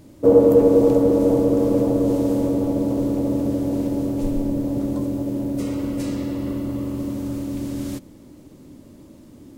ghost gong
cool effect made by dragging a rubber tipped mallet across the gong, instead of striking it. Creates a soft eerie atmosphere.
gear: 2X AKG 451EB,2X RDL STM-2, Casio DA-1 DAT
gong, eerie, metal, sound, ghostly, percussion, effect